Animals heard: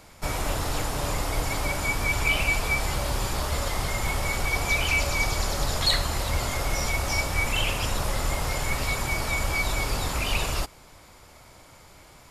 Sulphur-breasted Bushshrike